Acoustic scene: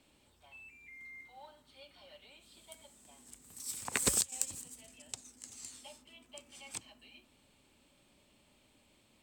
kitchen